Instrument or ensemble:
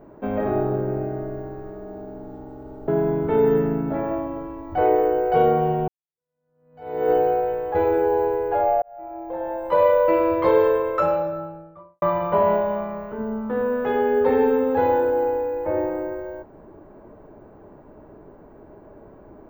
solo piano